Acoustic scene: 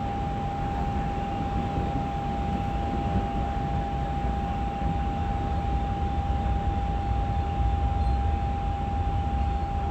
subway